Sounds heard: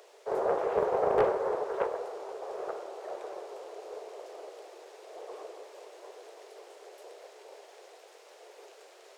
thunder, thunderstorm